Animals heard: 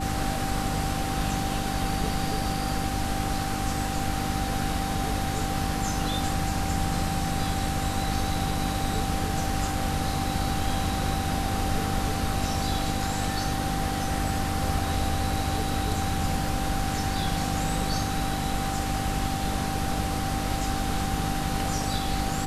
Orange-billed Nightingale-Thrush